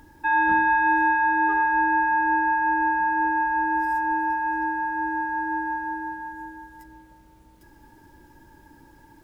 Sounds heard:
musical instrument, music